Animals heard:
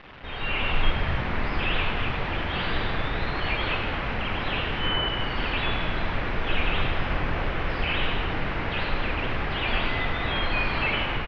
Black-throated Green Warbler, Eastern Wood pewee, Hermit Thrush, Red-eyed Vireo